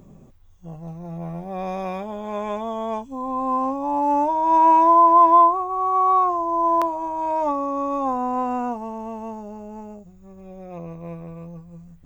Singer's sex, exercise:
male, scales